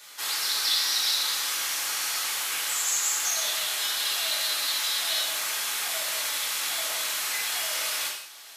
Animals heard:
Black-capped Chickadee, Chestnut-sided Warbler, Ovenbird, Wood Thrush, Yellow-billed Cuckoo